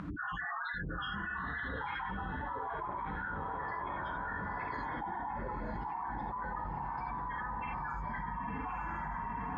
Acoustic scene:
street